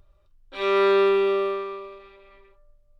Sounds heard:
bowed string instrument, musical instrument, music